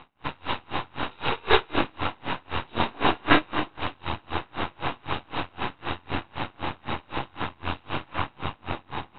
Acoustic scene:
restaurant